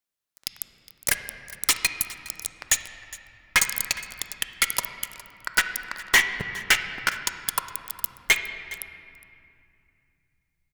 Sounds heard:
crushing